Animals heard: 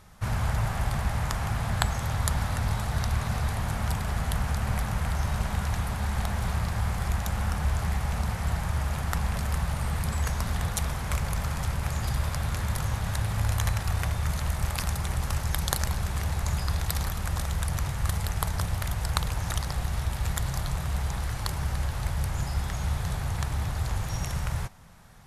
Black-capped Chickadee, unidentified bird